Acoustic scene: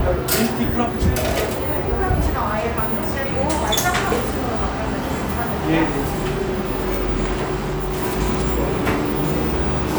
cafe